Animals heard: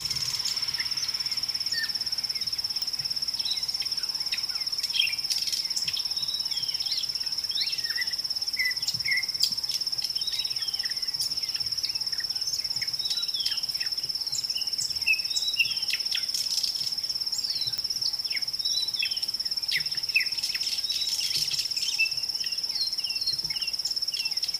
Red-backed Scrub-Robin